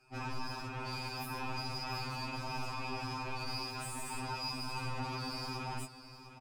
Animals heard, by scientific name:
Hapithus saltator